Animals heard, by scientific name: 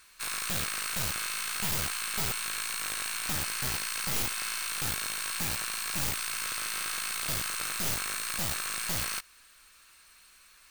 Poecilimon veluchianus